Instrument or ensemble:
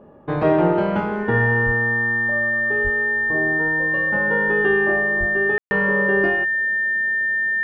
solo piano